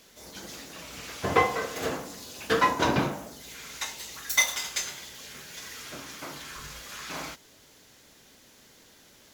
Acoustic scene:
kitchen